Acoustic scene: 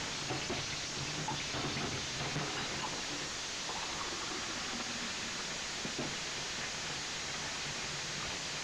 kitchen